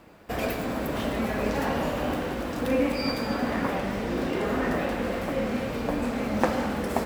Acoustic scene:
subway station